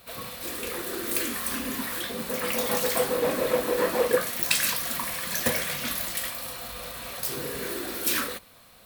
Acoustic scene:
restroom